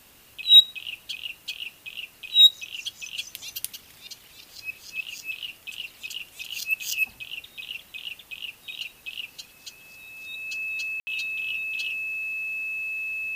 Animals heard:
Pygmy Batis, Yellow-breasted Apalis